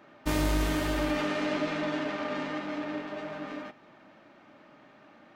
Dark Pulsing drone
Pulsing drone sound i made on a my Behringer Model D analog synthesizer, recorded with reverb and delay effects in Ableton Live. Some processing was done later in Adobe Audition to finalize this sound.